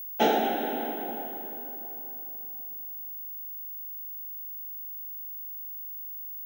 forehand close
Synthetic tennis ball hit, forehand, performed by the player.